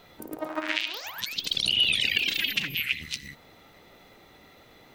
ESERBEZE Granular scape 36
16.This sample is part of the "ESERBEZE Granular scape pack 3" sample pack. 4 minutes of weird granular space ambiance. Wonderful weirdness.